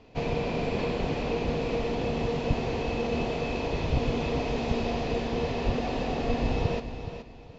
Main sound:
fan